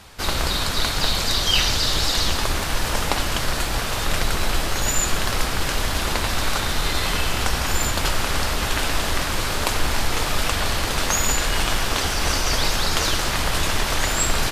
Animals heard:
Cedar Waxwing, Chestnut-sided Warbler, Ovenbird, Wood Thrush